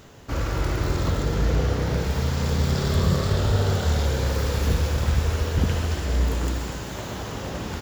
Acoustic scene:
street